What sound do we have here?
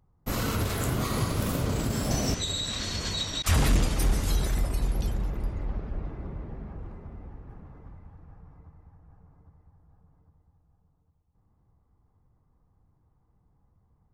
Train Crash Simulation
This simulation was created out of screeching, rumbling, train passing by and synthetic additions.
by, locomotive, clatter, rail, pass, super8, train, explosion, rumble, wheels, riding, screech, disaster, simulation, rail-road, rail-way, crash, railway, rattle